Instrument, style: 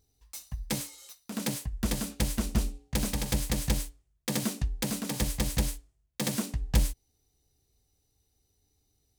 drum kit, funk